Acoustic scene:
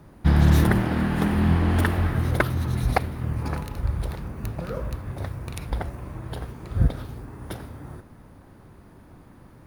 residential area